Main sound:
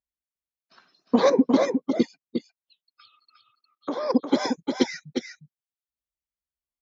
cough